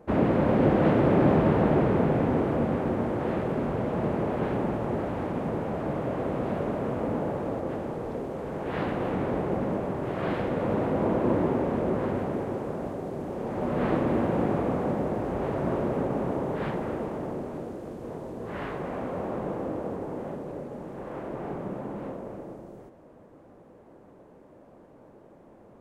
In the first part of the recording you hear the boiling, glowing lava in the crater, followed by a (small) eruption that made me jump in fear